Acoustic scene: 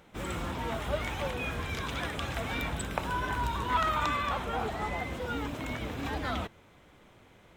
park